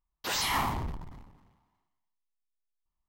Generated with SFXR. 8 bit sounds for your sound/game designing pleasure!